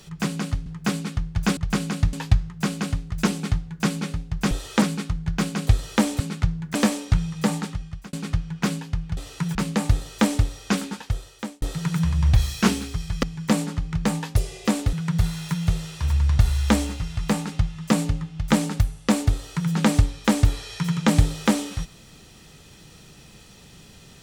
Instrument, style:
drum kit, rock